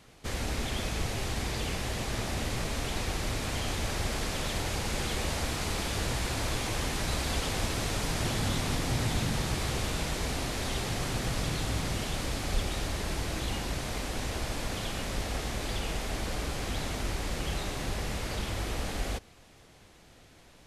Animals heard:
Red-eyed Vireo